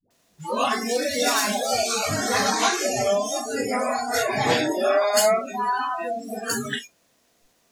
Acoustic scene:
restaurant